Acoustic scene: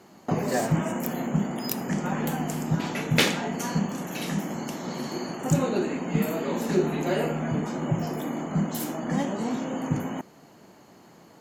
cafe